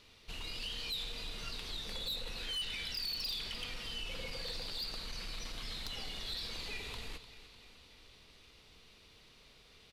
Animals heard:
Apapane